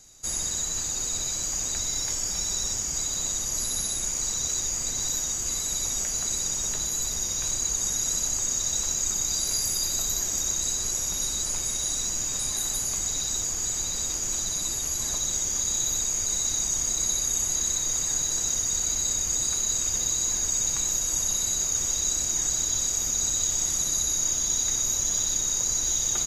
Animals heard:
Hauxwell's Thrush, unidentified bird